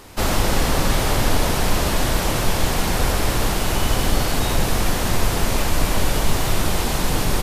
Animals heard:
Hermit Thrush